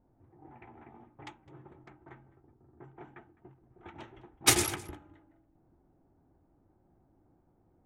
Closing a metal latch
buzz, latch, machine, mechanical, whir